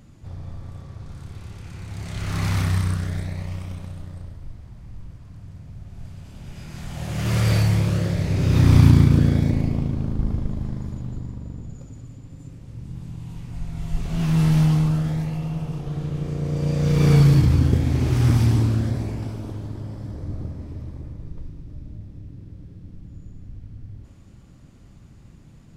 Motorcycles passing by recording using a Zoom H2